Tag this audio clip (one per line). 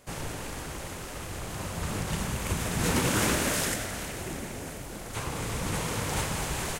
sea
field-recording
waves
water